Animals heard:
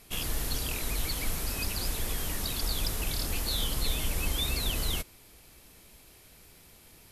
Eurasian Skylark